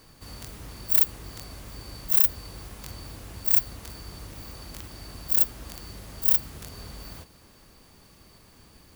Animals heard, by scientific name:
Pterolepis spoliata